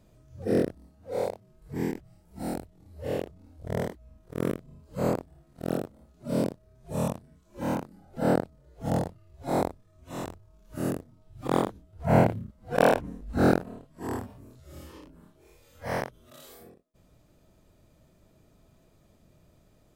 masking tape slow:pitch up
pulling a masking tape strip taut (slow/pitch up manipulated)
masking, pitch